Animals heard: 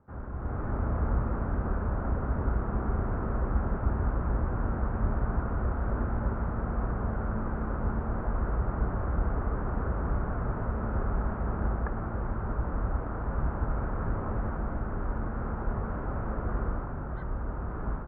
Hawaii Amakihi